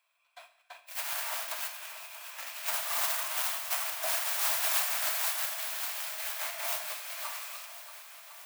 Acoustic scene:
kitchen